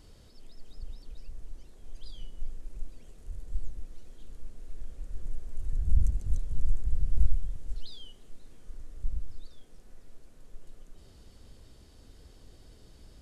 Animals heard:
Hawaii Amakihi